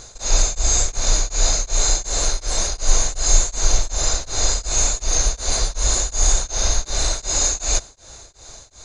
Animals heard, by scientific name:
Leptodactylus notoaktites